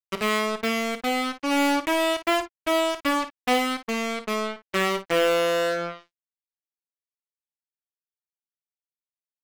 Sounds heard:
wind instrument and woodwind instrument, musical instrument, music